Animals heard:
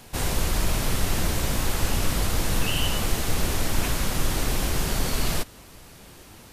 Black-throated Blue Warbler, Veery